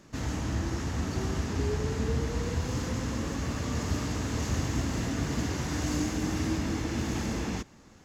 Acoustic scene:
subway station